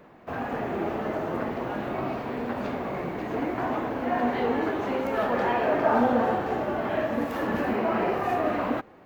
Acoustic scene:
crowded indoor